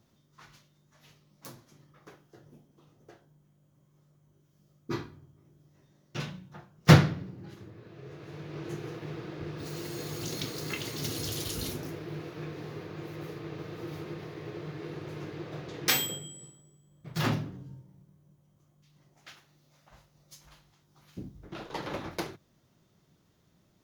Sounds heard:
footsteps, microwave, running water, window open close